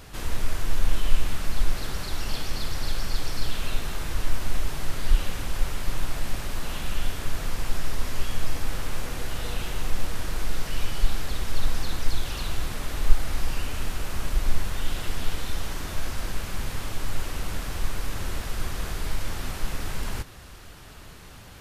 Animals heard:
Ovenbird, Red-eyed Vireo